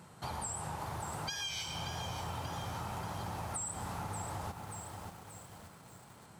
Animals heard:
Blue Jay, White-throated Sparrow